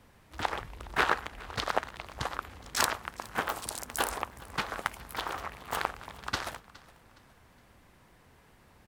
Footstep gravel sneakers
Clean loopable walk on gravel, with a few blades of grass. Shoes: man sneakers.
foot, walking, crunch, foley